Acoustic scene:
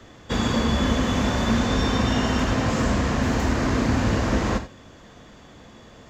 subway station